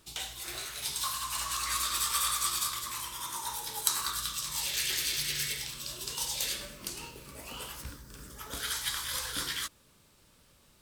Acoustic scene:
restroom